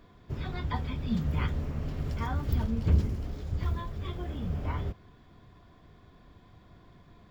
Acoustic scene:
bus